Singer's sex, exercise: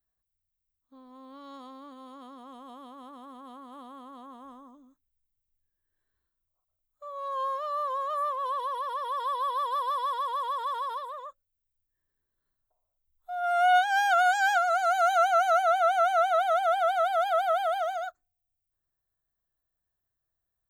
female, long tones